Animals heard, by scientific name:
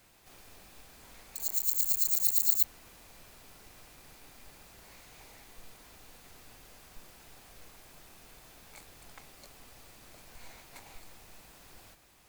Parnassiana chelmos